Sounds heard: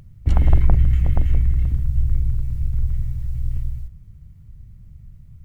percussion, musical instrument, music